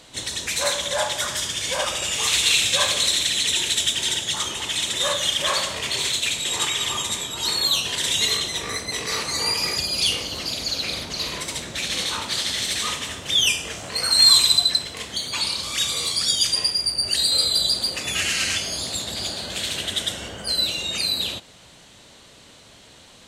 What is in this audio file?
Laguna Miramar Nayarit 6pm
En la laguna de Miramar en Nayarit, Mexico, 6pm. Muchos pajaros distintos; perros del campo vecino. El mar esta a 500m.
Lagune de Miramar, Nayarit, Mexique, 18:00. De nombreux oiseaux, chiens du village dans le fond. L'océan est à 500m.
DECODED MS stereo, Sennheiser MKH30&50
Miramar, lagune, oiseaux, pajaros, birds, nayarit, laguna, Mexico